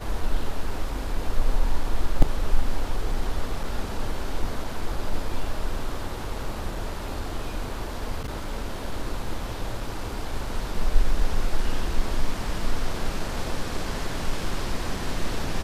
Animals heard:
Red-eyed Vireo